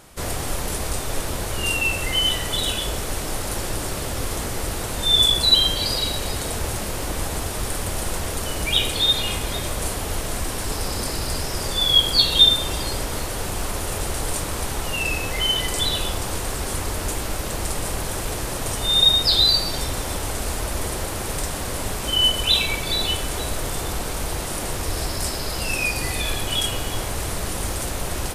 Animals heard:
Hermit Thrush, Orange-crowned Warbler